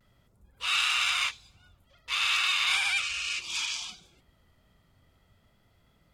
Corellas screech multiple
Multiple Australian Corella birds screeching together
Australian, Australia, screech, Corella, bird, field-recording, birdcall